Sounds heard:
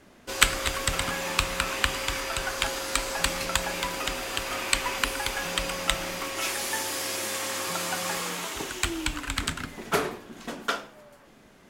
keyboard typing, phone ringing, vacuum cleaner